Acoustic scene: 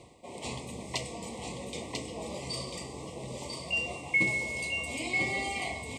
restaurant